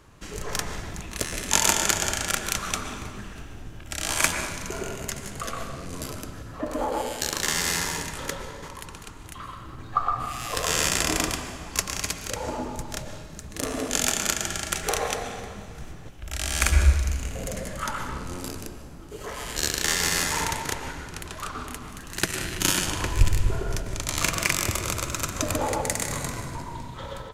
Added more elements. phony ocean, I think.